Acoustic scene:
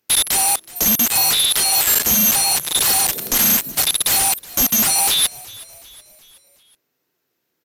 bus